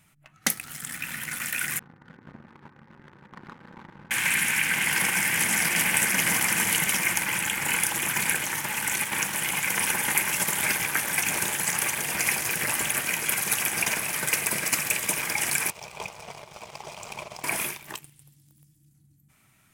Recorded with a Zoom H4N in a Small House. An Interior Recording of a Sink Bowl being filled and emptied. Stereo Recording